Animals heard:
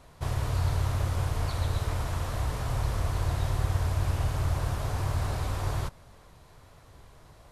American Goldfinch